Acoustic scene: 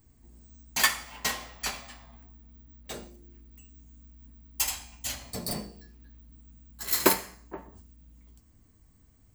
kitchen